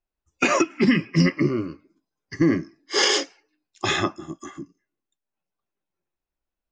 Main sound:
throat clearing